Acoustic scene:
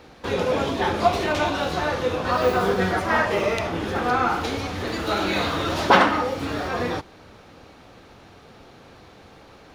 crowded indoor